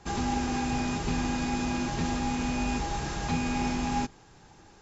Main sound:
slide rail